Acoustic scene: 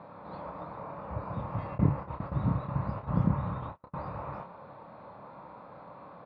park